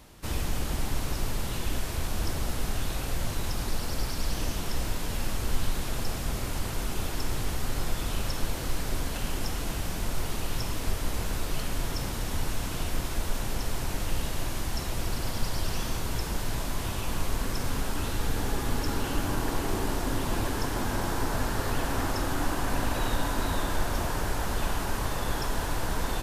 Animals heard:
Black-throated Blue Warbler, Blue Jay